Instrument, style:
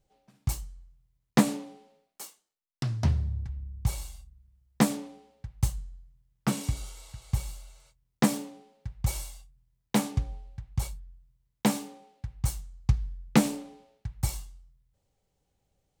drum kit, rock